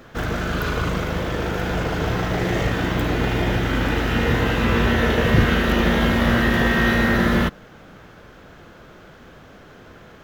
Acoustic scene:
residential area